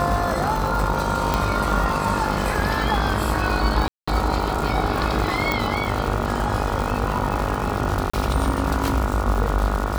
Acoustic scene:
street